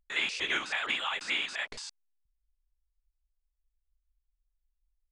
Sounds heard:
whispering, human voice